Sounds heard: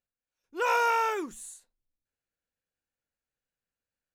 shout, human voice